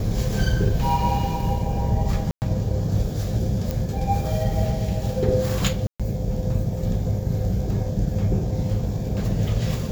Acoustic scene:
elevator